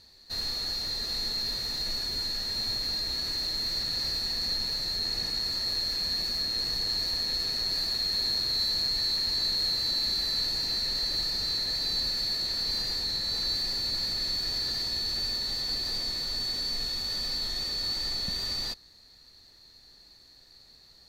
Jet interior ambience JPN
Interior of a jet - wind sound from ventilation in cabin.
interior, jet, ventilation, wind